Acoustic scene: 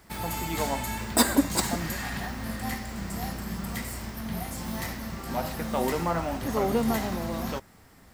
restaurant